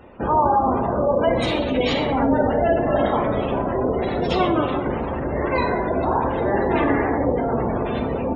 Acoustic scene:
crowded indoor